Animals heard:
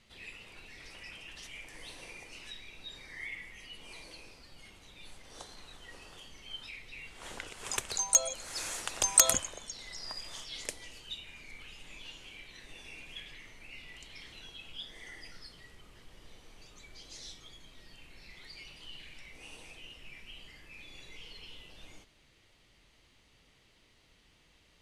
Iiwi, Omao, Red-billed Leiothrix